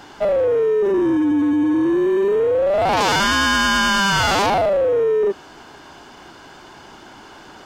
quantum radio snap114
Experimental QM synthesis resulting sound.
experimental, drone, sci-fi, noise, soundeffect